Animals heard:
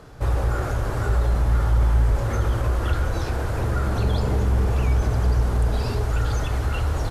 American Crow, Gray Catbird